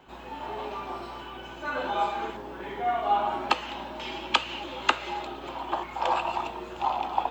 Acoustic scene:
cafe